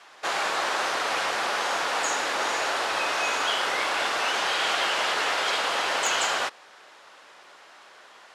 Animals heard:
Rufous-capped Warbler